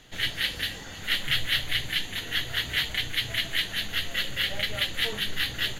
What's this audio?
soufriere soir
Night time on the porch in Soufriere, St Lucia, with the cicadas kicking up a crazy beat - recorded with the FiRe application on iPhone and a Blue Mikey.
cicadas, lucia, night, soufriere, st